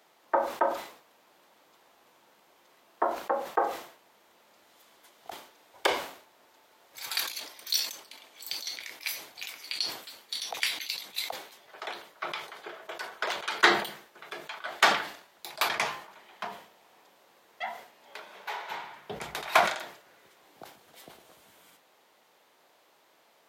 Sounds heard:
door open close, footsteps, keychain, light switch